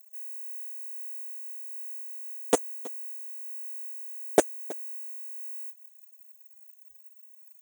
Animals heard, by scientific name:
Leptophyes punctatissima